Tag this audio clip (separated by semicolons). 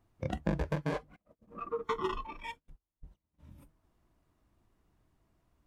balloon; rubbing